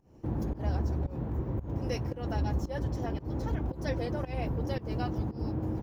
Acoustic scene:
car